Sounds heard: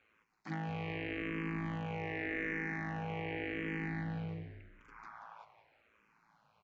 wind instrument and woodwind instrument, musical instrument, music